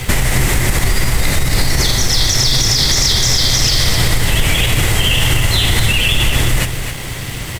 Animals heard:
Eastern Wood pewee, Ovenbird, Red-eyed Vireo, Scarlet Tanager